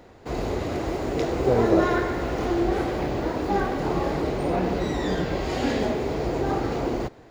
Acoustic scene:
crowded indoor